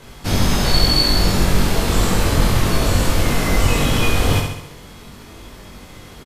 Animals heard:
Black-throated Green Warbler, Hermit Thrush, Winter Wren